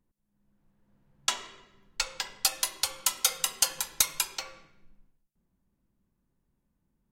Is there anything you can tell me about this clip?
Geology Stones and Bars
This recording is of a stone ringing against the bars holding up the banister of a spiral staircase in the geology library at Stanford University
aip09, bar, hit, ring, stairs, stanford, stanford-university, stone, strike